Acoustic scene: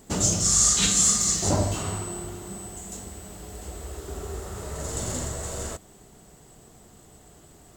elevator